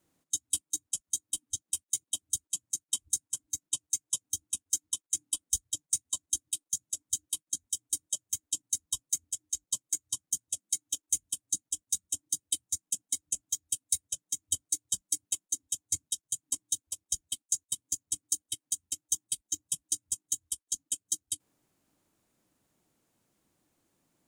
Ticking Stopwatch
A ticking analog stopwatch. No frills. Can be looped.
Analog-Stopwatch, Beat, Frenetic, Pulse, Stopwatch, Ticking, Timer